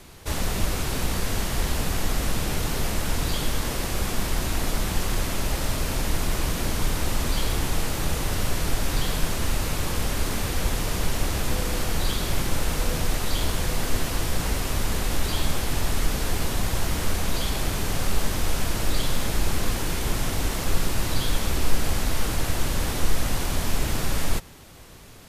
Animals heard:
Yellow-bellied Flycatcher